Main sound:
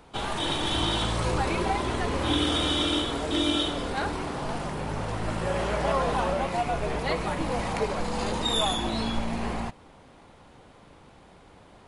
footsteps